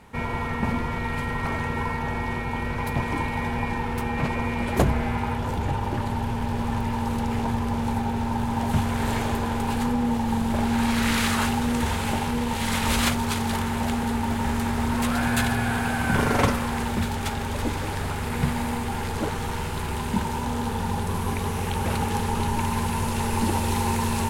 Marine cranes, from a punt, moving at sea (sound recorded from a boat with the engine running).